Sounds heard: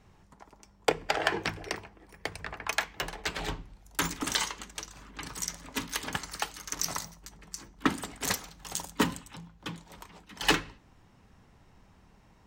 door open close, keychain